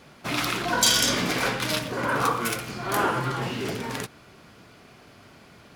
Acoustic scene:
crowded indoor